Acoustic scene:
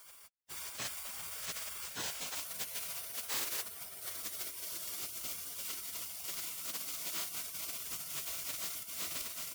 restroom